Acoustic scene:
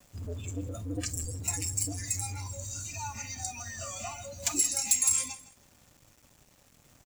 car